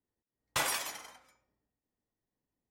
Metal Objects Impact
various metal items